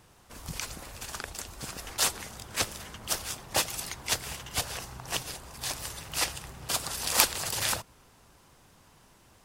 Footsteps, Dry Leaves, B
Raw audio of footsteps through dry crunching leaves down a footpath. It consists of two separate recordings I took and later snipped together to make a longer recording.
An example of how you might credit is by putting this in the description/credits:
Dry, Footstep, Crisp, Crunch, Footsteps, Leaves, Leaf